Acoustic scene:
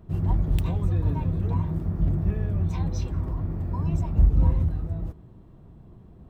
car